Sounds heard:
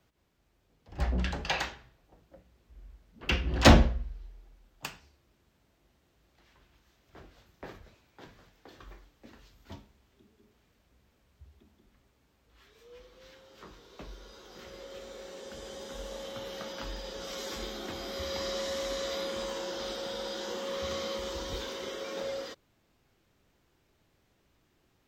door open close, footsteps, light switch, phone ringing, vacuum cleaner